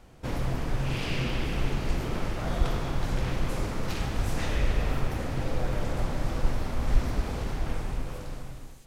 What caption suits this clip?
Background noise while changing hall.